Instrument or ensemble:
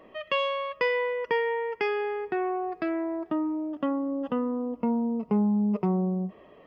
electric guitar